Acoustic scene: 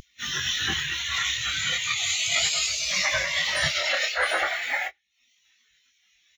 street